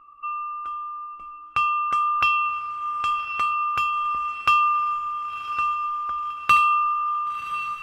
bronze glocke
Stroked a bronze bell with a bronze club.
bell, bronze